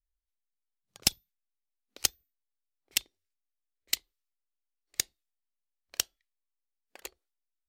Variations of an electric blanket switch jumping between numbers.